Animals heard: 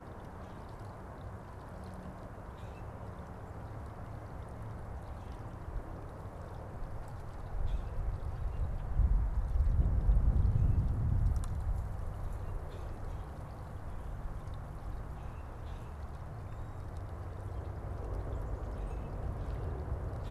Common Grackle